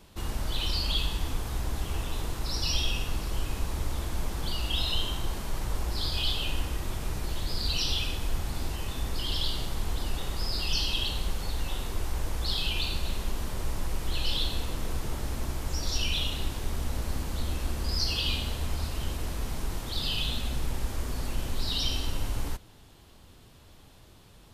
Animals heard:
Red-eyed Vireo